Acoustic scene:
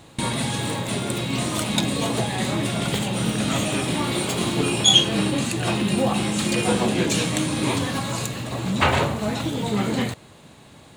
crowded indoor